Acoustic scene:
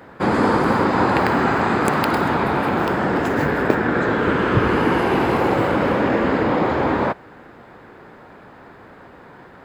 street